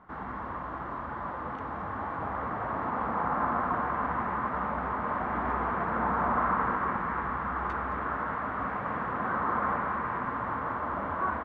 Roadside Parking Lot 1
Cars can be heard driving by, along with a faint humming with from some machinery and a small amount of wind. There is also some faint talking, laughing and coughs from a group in one of the apartment buildings, which can add to the effect. There are two instances when cars drive into the parking lot (about at 3:20 and 3:40), and shortly afterward a person walks by the mic. Recorded with the microphone of a Nikon Coolpix camera.